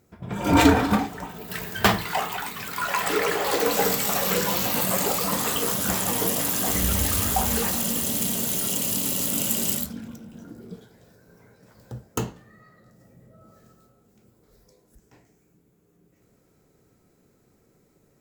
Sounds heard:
light switch, running water, toilet flushing